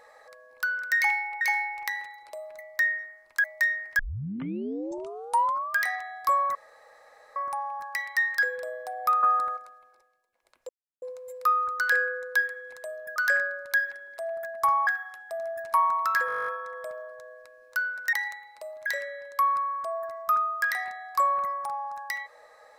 Clockwork Musicbox "Mackie Messer"
This is the sound of a small hand cranked music box, that I took the liberty to record...
"Drei-Groschen-Oper"
Melody:
"Mackie Messer"